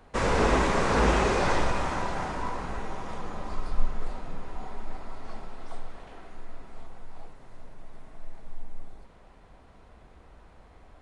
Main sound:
train